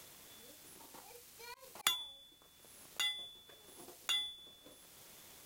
Pounding a metal stake with hammer v2
Pounding a metal stake with a sledge hammer.
wham, pound, ground, metal, whack, stake, hammer, sledge